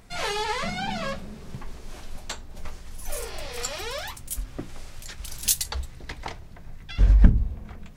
open front door close creak
Here I enter a house, so you here the lock and keys. Then creaking. Of course the environment sound changes dramatically when you go inside.
Recorded with Sound Devices 722 HD recorder and a Sennheiser MKH-415T Shotgun microphone
door, front, squeak